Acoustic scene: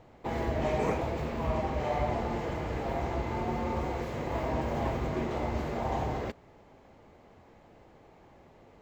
subway station